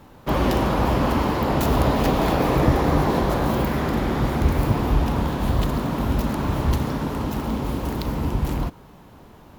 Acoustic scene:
street